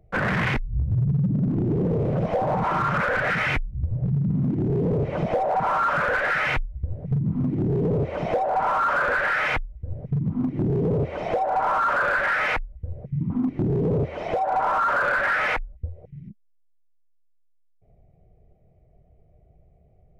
jovica flowerLoop-80 bassline
sphere, remix, texture, atmos